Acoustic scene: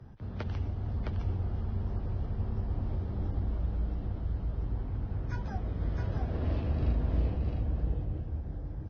bus